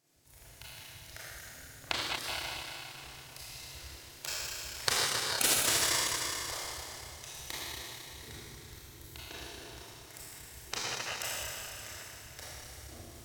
village furnace crackle firewood
In a clay stove in the village